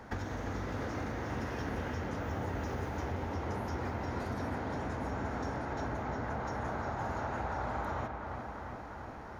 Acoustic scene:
street